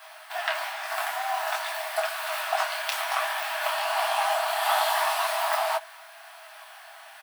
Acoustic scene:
residential area